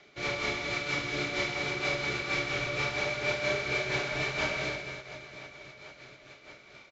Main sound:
pump